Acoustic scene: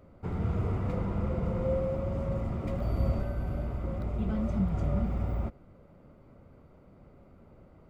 bus